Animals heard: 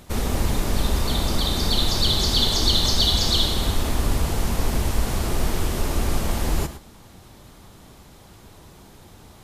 Ovenbird